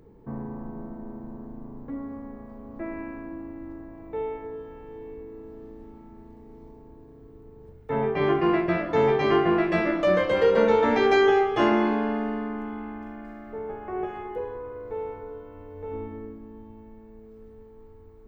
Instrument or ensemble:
solo piano